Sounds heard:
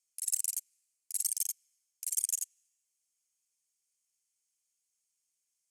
insect, wild animals, animal